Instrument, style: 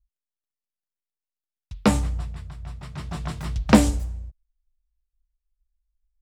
drum kit, funk